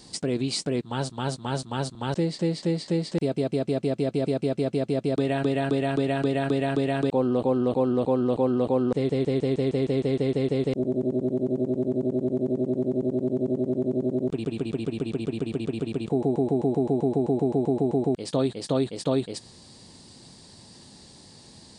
04-rapping.single
mix, syllable, male, spanish, experimental, voice, rapping, random, rhythm